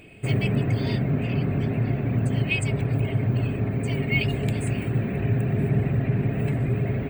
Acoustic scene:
car